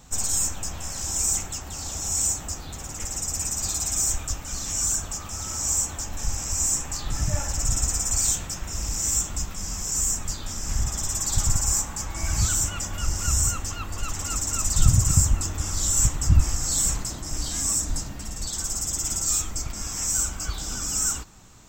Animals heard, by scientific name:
Amphipsalta zelandica